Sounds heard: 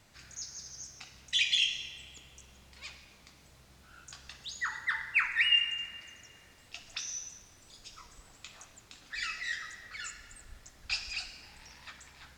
bird vocalization and bird call and bird song, bird, wild animals, animal